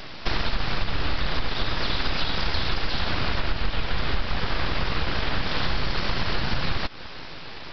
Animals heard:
Ovenbird, Pine Warbler